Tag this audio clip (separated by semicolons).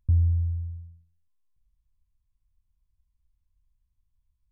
mono; bongo; poly; korg; analog